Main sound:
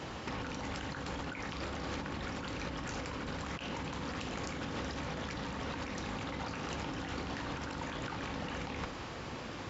pump